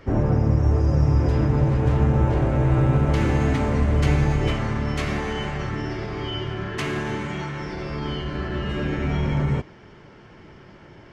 Swelling Deep Bass and Pads
A combination of three different pads with a deep, reverbating sound.